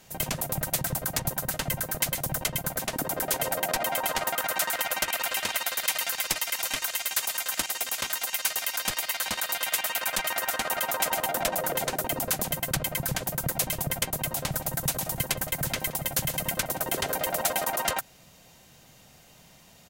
insect city
Good background sound for insect video. I made it in fruity loops
background, creeping, insects, song